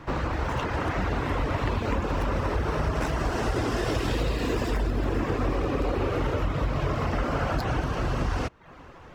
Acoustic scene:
street